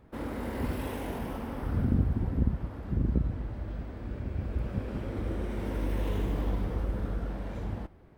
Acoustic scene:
street